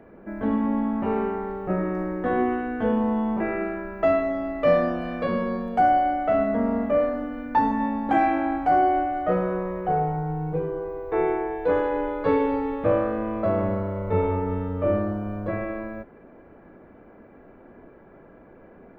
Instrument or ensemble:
solo piano